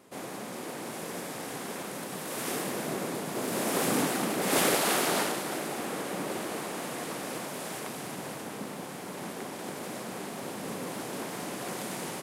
Atlantic Ocean At Acadia
A gentle August day on the rocky coast of Maine.
coast, ocean, waves